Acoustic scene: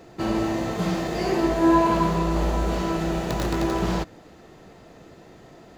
cafe